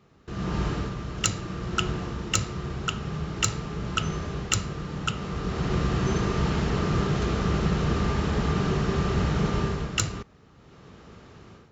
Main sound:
valve